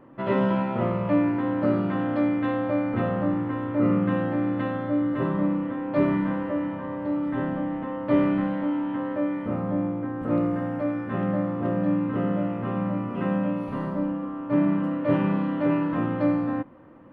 Piano Improv
Part of an improv session on the Steinway Baby Grand piano at my house. Recorded with a Tascam DR-40.